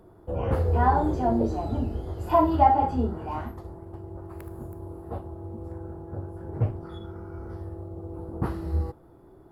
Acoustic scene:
bus